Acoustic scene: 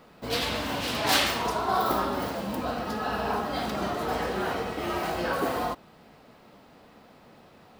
cafe